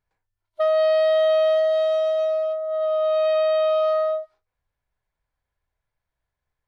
Sax Soprano - D#5 - bad-timbre
Part of the Good-sounds dataset of monophonic instrumental sounds.
instrument::sax_soprano
note::D#
octave::5
midi note::63
good-sounds-id::5756
Intentionally played as an example of bad-timbre
Dsharp5, good-sounds, multisample, neumann-U87, sax, soprano